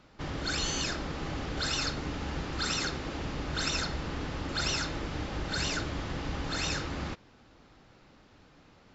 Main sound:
slide rail